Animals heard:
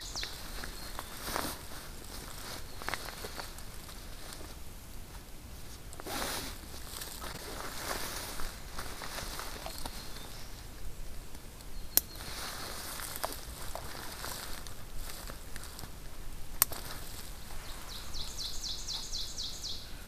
Black-throated Green Warbler, Ovenbird, Yellow-rumped Warbler